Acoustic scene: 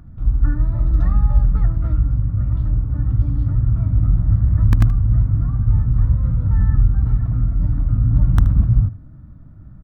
car